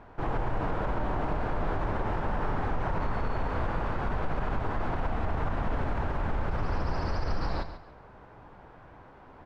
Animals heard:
Black-throated Green Warbler, Dark-eyed Junco, Pine Warbler